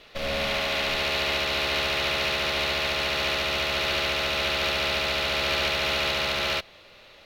CONTACT MIC BOILING SAUCE 01
Contact mic placed on a pot full of boiling tomato sauce.
contact, liquid, sauce